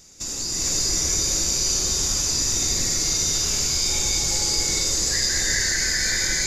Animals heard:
Hauxwell's Thrush, Screaming Piha, Solitary Black Cacique, Spot-winged Antshrike